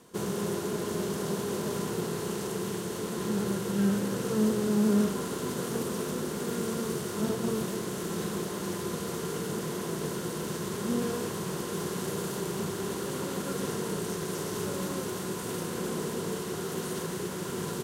Beehive stereo recording
Nature, Field-recording, Danger, Insects